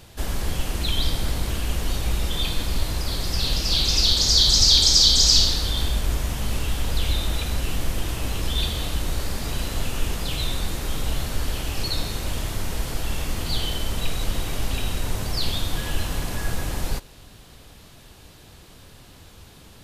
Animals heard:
Blue Jay, Blue-headed Vireo, Ovenbird